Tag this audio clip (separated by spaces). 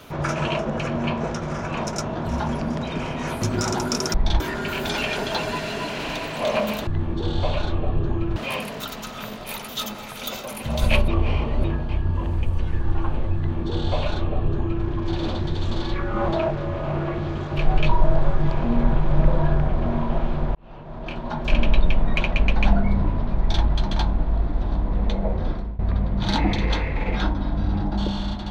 abstract cable soundscape creaking metal steel